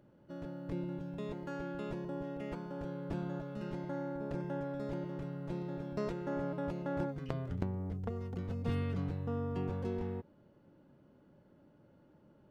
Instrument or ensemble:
acoustic guitar